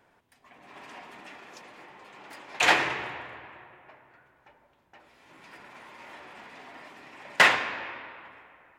Sounds recorded from a prision.